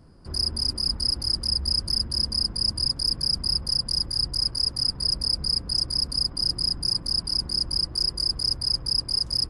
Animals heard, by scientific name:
Gryllus veletis